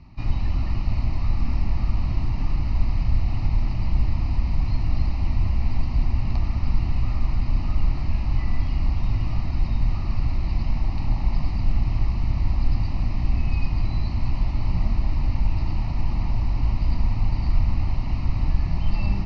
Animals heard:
American Crow, Hermit Thrush, Red Crossbill